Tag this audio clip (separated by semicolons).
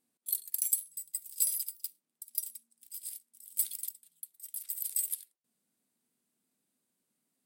Real; Jingle; Rattle; Sound; Door; Lock; Keys; Foley; Jingling; Key